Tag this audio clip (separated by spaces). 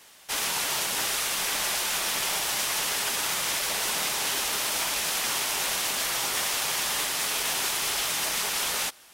sharp-waterfall field-recording water small-waterfall